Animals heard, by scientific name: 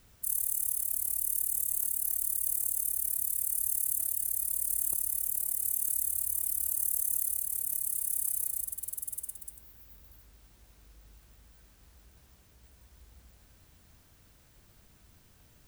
Bradyporus dasypus